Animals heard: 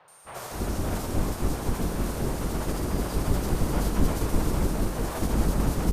Yellow-rumped Warbler